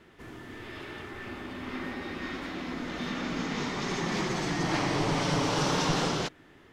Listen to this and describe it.
avvvviiiiooonnnn fiiiiiuuushhhhh!!
Hear the sound of the plane on Delta del Llobregat. Recorded with a Zoom H1 recorder.
aeroport, airport, avion, Llobregat, plane, sonido